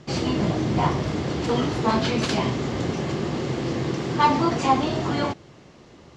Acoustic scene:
subway